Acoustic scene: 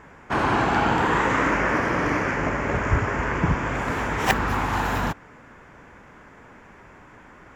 street